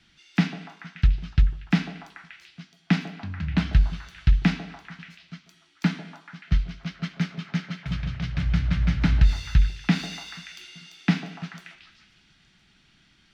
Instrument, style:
drum kit, rock